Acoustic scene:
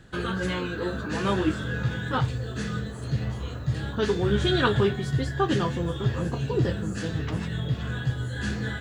cafe